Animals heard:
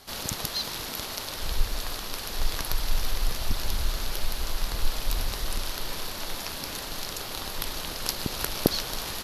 Hawaii Amakihi